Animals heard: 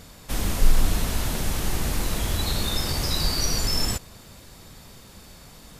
Winter Wren